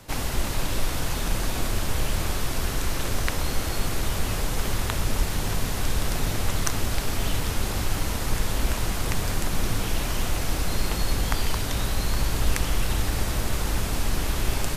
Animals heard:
Black-throated Green Warbler, Eastern Wood pewee